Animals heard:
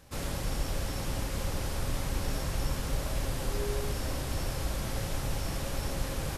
White-tipped Dove